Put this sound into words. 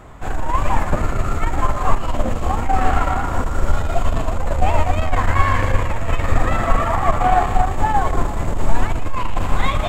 Recorded across the pond from a summer day-camp.